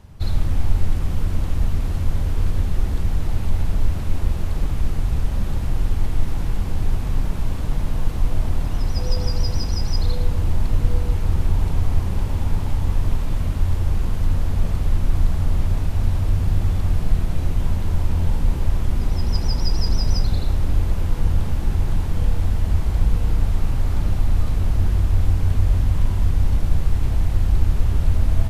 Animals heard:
Mourning Dove, Yellow-rumped Warbler